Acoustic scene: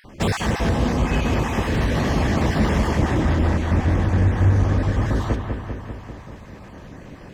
street